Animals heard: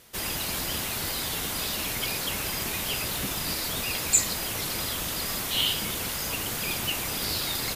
Slate-colored Boubou